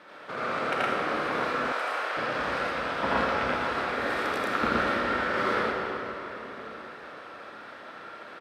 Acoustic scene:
residential area